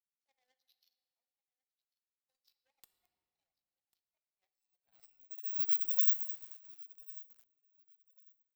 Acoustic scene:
kitchen